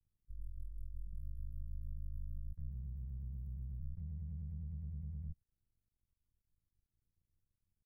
Dirty Bassloop created with Thor.